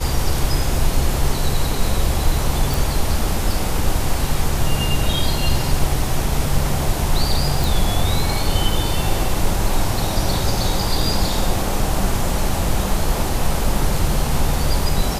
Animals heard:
Eastern Wood pewee, Hermit Thrush, Ovenbird, Winter Wren